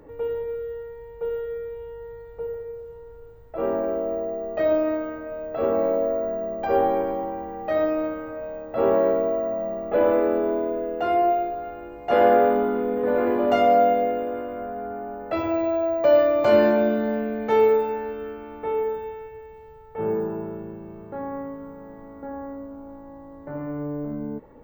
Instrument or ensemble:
solo piano